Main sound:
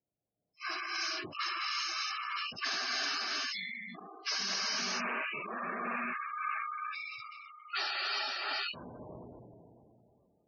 sniff